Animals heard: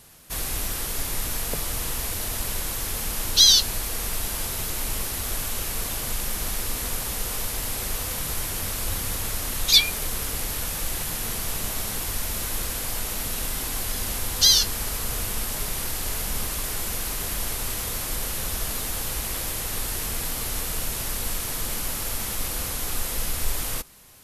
Hawaii Amakihi